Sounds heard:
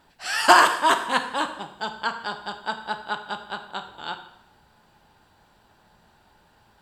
laughter, human voice